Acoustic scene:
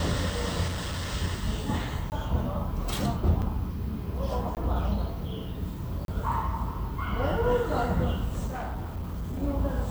residential area